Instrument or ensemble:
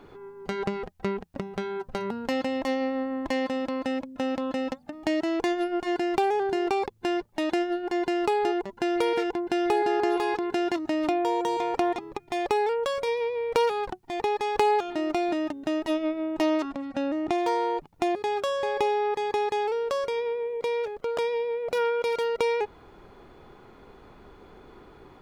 acoustic guitar